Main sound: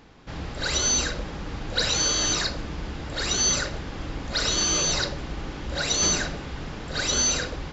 slide rail